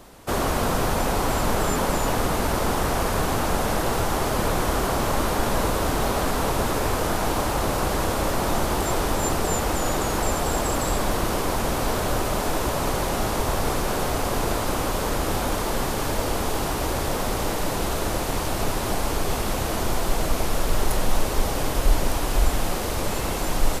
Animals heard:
Golden-crowned Kinglet, Red-breasted Nuthatch